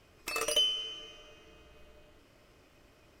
Fretless Zither "pin-drop" Gliss
A gliss using the small ends of the wires on a fretless zither where they meet the tuning pegs. Rather strange sound.
glissando, zither, pluck, fretless-zither